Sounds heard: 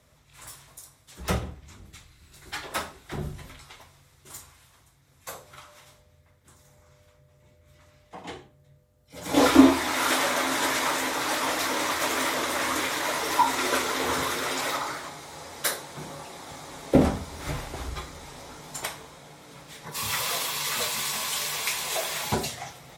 door open close, footsteps, light switch, running water, toilet flushing